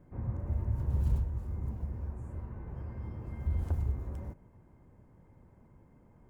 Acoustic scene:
car